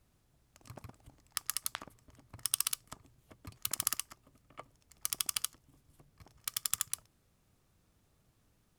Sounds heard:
clock, mechanisms